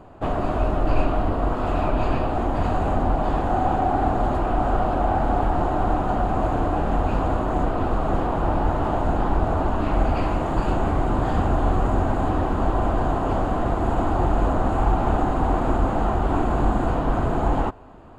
EV-TRAIN-MOVING-SOUNDS
I recorded these sounds during travelling on the Metro Line 2 in Budapest, from station Örs Vezér Tere to station Blaha Lujza tér. I started recording sounds when the train was slowing down to the second station, Pillangó utca, and the recording is ended when the train was arrived to the station 'Blaha'. Going into the deep at 1:40, the train is going very slowly into the tunnel. At 2:16 There is another train which is going fastly on the backward railway in the tunnel. It has great echo sounds. The sound is an ideal looping sound for slow-moving, I think. At 2:48 the train was accelerating a bit and you can hear cleanly the looping motor sound. at 3:23 the train stopped in the tunnel for 20 seconds, then arrived to station Stadionok. At 4:33 it is moving to the next station, Keleti Pályaudvar. I like hearing at 4:47 and 4:55 at any time when it is going onto the rail-crossings. The station Keleti Pályaudvar is much deeper then the station Stadionok.